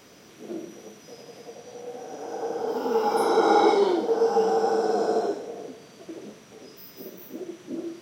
A howler monkey in the forest in Casitas Tenorio, Costa Rica, by the morning.